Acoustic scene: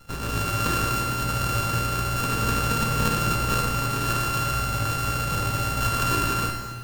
cafe